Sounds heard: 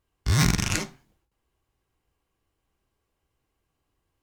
zipper (clothing), domestic sounds and home sounds